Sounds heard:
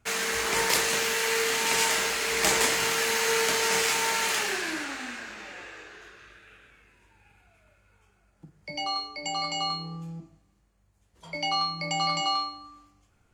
phone ringing, vacuum cleaner